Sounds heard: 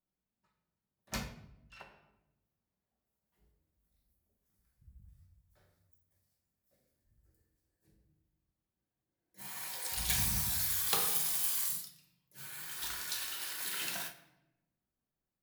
door open close, footsteps, light switch, running water